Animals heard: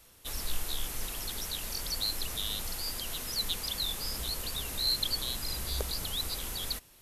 Eurasian Skylark